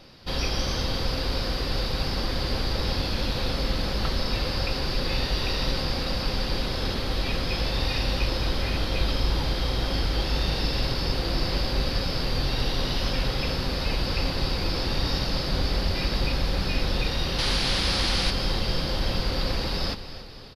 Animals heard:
Tropical Kingbird, unidentified bird